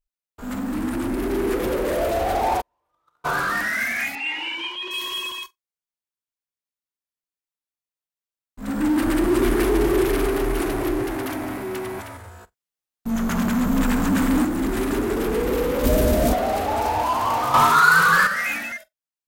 Riser particles x2 HZA 07-03-2019
Rising particles sound, abstract
abstract, effect, efx, fx, granular, particles, rise, riser, sfx, sound-effect